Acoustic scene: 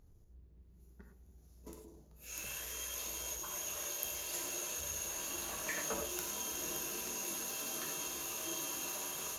restroom